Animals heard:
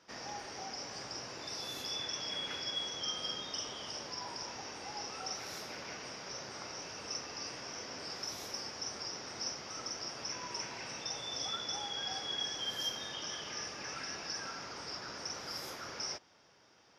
Amazonian Grosbeak, Black-faced Antthrush, Buff-breasted Wren, Hauxwell's Thrush, Plain-winged Antshrike, Ruddy Pigeon, Screaming Piha, Thrush-like Wren, White-throated Toucan, unidentified bird